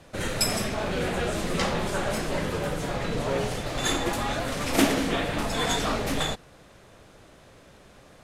Coffeeshop in Vienna, Austria
Inside a coffee shop in Vienna, Austria. Voices, Ambience. XY recording with Tascam DAT 1998, Vienna, Austria
Vienna, Voices, People, Austria, Atmosphere, Coffee